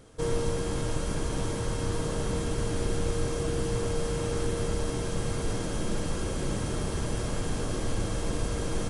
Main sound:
piano